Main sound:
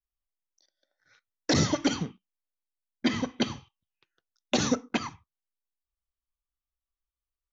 cough